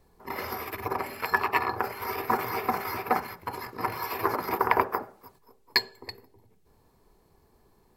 Simple recording of a Pestle and mortar grinding salt for those who don't have access to one or the equipment used for recording them.
coffee, field-recording, grind, grinder, grinding, machine, mill, mortar, noise, Pestle, Pestle-and-mortar, salt